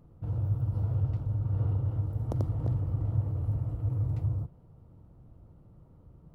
Opening up Woodburn door, flame whoosh building